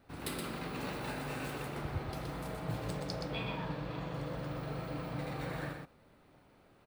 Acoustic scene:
elevator